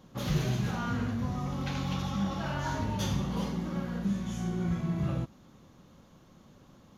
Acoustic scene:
cafe